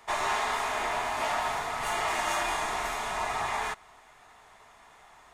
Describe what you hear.
metal drag&drop
drag & drop of heavy metal poles in an empty car park with more than 8 seconds of natural reverb.
recorded location :Théâtre-Auditorium de Poitiers-France
recorded with a couple of Neumann KM184 directly in protools via an M-box